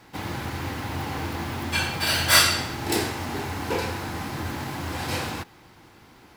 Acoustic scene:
restaurant